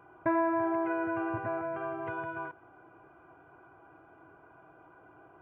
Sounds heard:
electric guitar, guitar, plucked string instrument, musical instrument, music